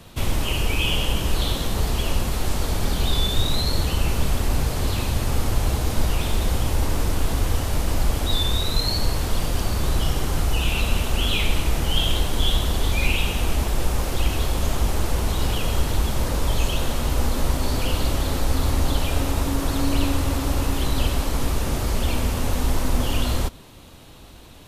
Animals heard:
Black-throated Green Warbler, Eastern Wood pewee, Red-eyed Vireo, Scarlet Tanager